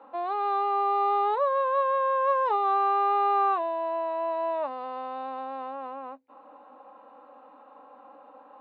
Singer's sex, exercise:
female, arpeggios